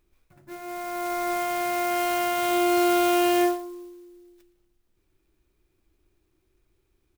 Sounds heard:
bowed string instrument, musical instrument, music